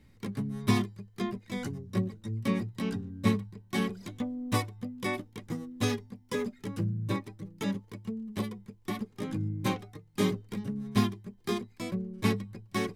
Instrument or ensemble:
acoustic guitar